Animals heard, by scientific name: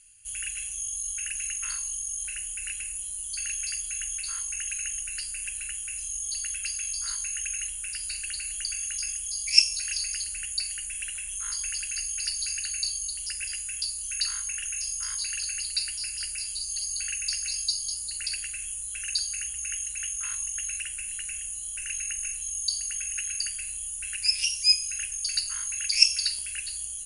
Dendropsophus minutus, Dendropsophus nanus, Leptodactylus podicipinus, Scinax fuscovarius